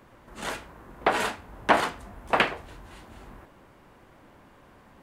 metalworking.rumble
Rumble in metalworking.
Recorded 2012-09-30.
builder, clash, clang, metalworking, noise, rumble, metal, construction, elector, repair